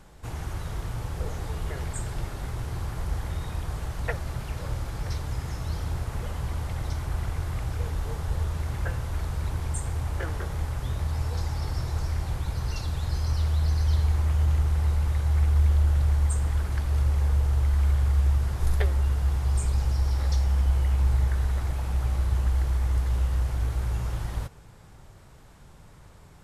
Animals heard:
Common Yellowthroat, unidentified bird